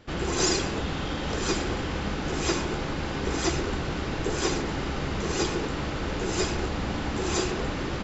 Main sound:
slide rail